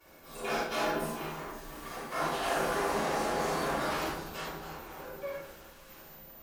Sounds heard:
sliding door, door, domestic sounds and home sounds